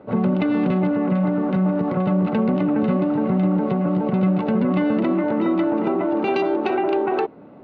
Ділея багато не буває мp3
This is experimental electric-guitar song, with using guitar pedals: delay (to much delay)and overdrive. Made record through guitar rig plugin in Cubase
Echo, Electric, Reverb, atmospheric, chords, cinematic, delay, distorted, distortion, experimental, fuzz, gloomy, guitar, melodic, noise, open-chords, overdrive, power-chord, psychedelic, rock, solo